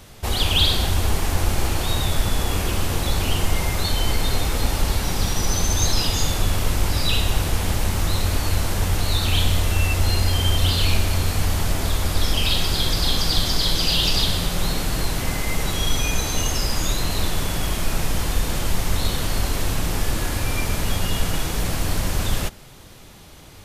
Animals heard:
Black-throated Green Warbler, Eastern Wood pewee, Hermit Thrush, Ovenbird, Red-eyed Vireo